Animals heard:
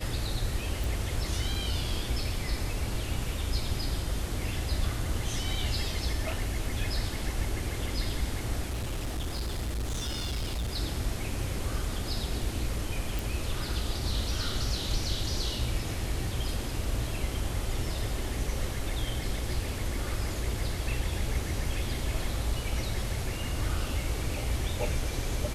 American Goldfinch, Gray Catbird, Ovenbird, unidentified bird